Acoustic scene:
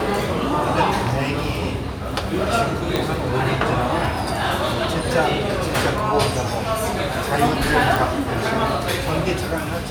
restaurant